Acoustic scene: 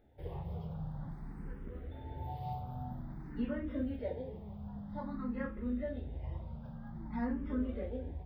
bus